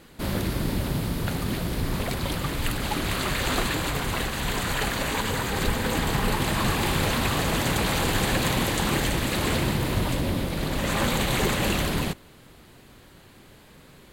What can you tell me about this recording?
javea mar rocas y canalito cercano2
Mediterranean sea recorded on a flat rock shore (Jávea, May, midnight, calm weather). There are distant waves and the water streaming through a small canal in the rocks. We can hear the streaming water flowing close.
Binaural recording (head-worn Soundman OKM II Studio Klassik + A3, zoom h4n recorder)
binaural, mediterranean, rocks, sea, streaming, water, waves